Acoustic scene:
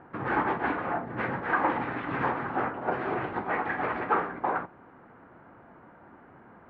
kitchen